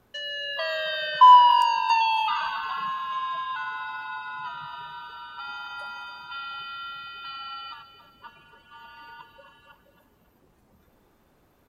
when the toys go winding down
My daughter's song-box was running low on batteries. This is the last sound I could squeeze out of it.
sad, toy, music, down